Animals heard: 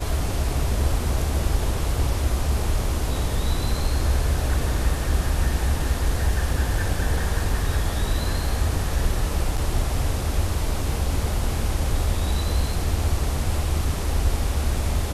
Eastern Wood-Pewee, Pileated Woodpecker